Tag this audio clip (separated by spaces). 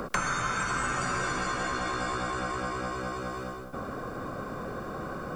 time magic stop